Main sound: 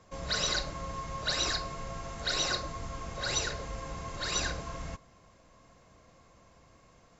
slide rail